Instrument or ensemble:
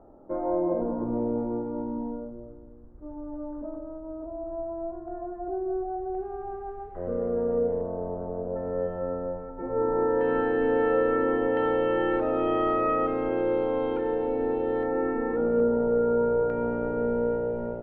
wind octet